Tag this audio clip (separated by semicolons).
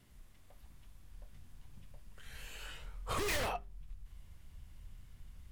cartoony; heyah; man; short; shout